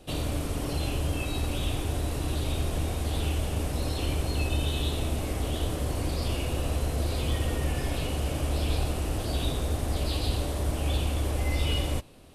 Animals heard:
Red-eyed Vireo, Wood Thrush